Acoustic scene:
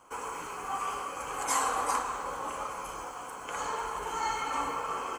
subway station